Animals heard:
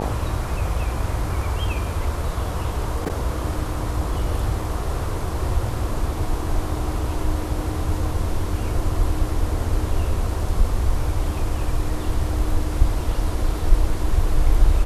Baltimore Oriole